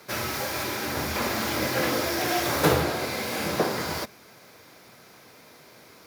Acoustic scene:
restroom